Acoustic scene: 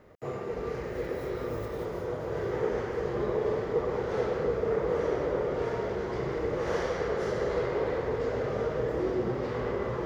restaurant